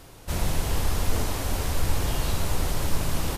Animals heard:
Red-eyed Vireo